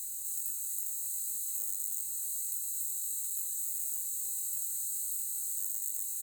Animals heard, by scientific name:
Poecilimon macedonicus